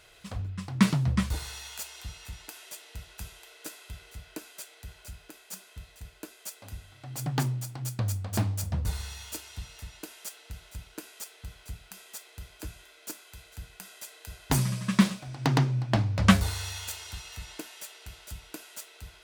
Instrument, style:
drum kit, latin